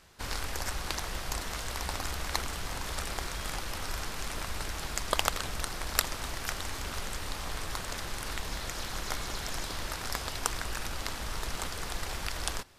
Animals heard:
Ovenbird